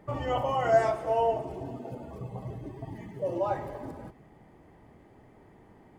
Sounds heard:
yell, shout, human voice